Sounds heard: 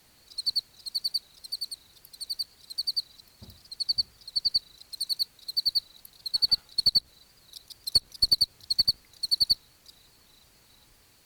cricket, insect, wild animals, animal